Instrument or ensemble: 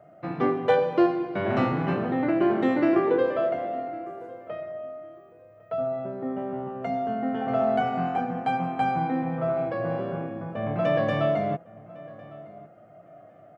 solo piano